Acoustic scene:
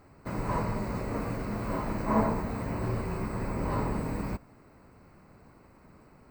elevator